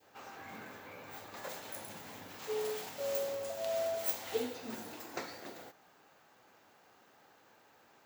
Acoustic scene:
elevator